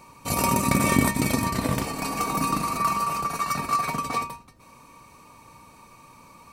Just dragging a concrete block on the ground.
creepy, grave, soundeffect, stone